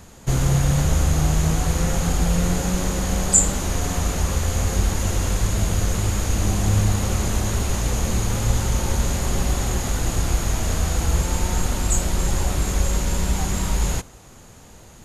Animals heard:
Rufous-capped Warbler